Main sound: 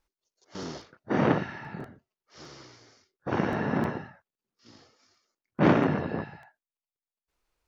sigh